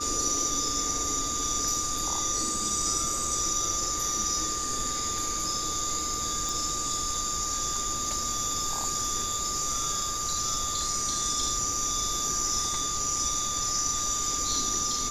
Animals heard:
Amazonian Barred-Woodcreeper, Bartlett's Tinamou, Buckley's Forest-Falcon